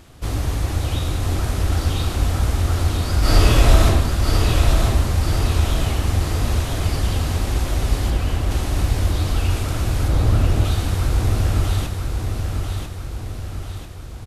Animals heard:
Red-eyed Vireo